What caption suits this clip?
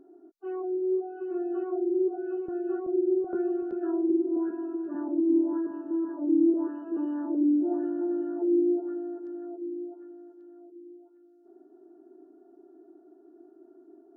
Patch #?? - I added wah to Organ C2 and got this jazzy kind of thing. Quiet a bit less serious compared to the others in this set. >> Part of a set of New Age synths, all made with AnologX Virtual Piano.
ambient, loop, sad